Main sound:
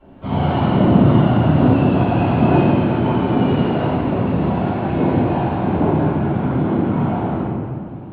airplane